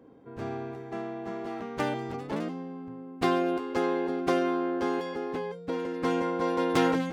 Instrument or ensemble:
acoustic guitar